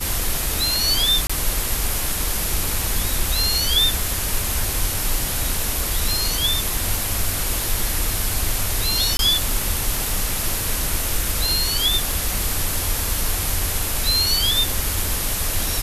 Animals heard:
Hawaii Amakihi